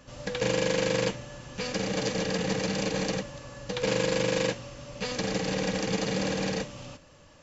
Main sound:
slide rail